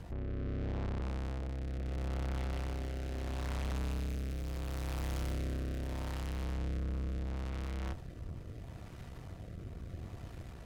Badass Minimoog bass C4
Same as "Badass Minimoog bass C7" but C4 note is played